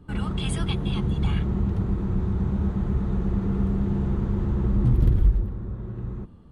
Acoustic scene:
car